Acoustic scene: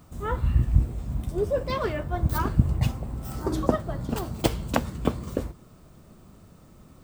park